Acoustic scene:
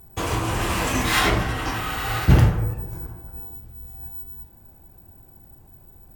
elevator